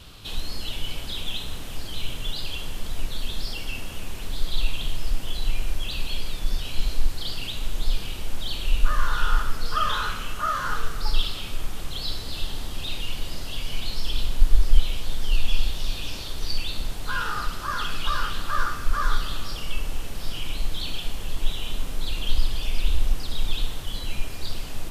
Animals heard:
American Crow, Eastern Wood pewee, Ovenbird, Red-eyed Vireo